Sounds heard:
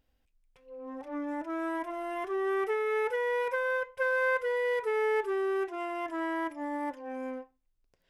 wind instrument and woodwind instrument, musical instrument, music